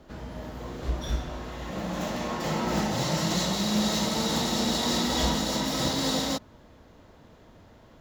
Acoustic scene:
cafe